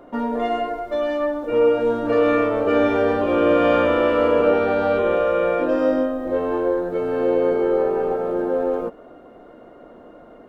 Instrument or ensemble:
wind octet